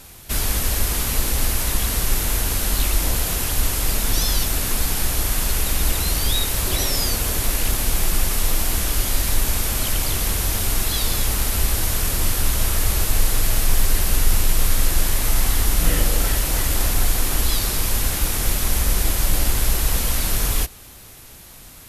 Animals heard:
Erckel's Francolin, Eurasian Skylark, Hawaii Amakihi